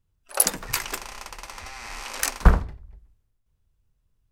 A door open/close sound I made recording doors around my school. Recorded on a ZoomH1 and edited in Audition.